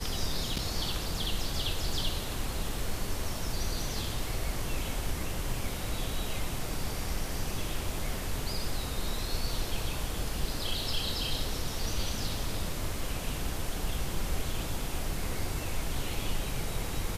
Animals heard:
Chestnut-sided Warbler, Eastern Wood pewee, Mourning Warbler, Ovenbird, Red-eyed Vireo, Rose-breasted Grosbeak, Scarlet Tanager, White-throated Sparrow